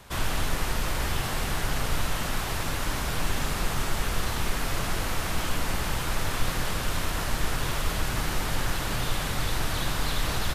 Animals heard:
Ovenbird, Red-eyed Vireo